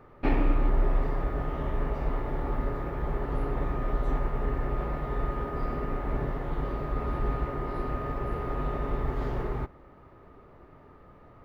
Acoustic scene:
elevator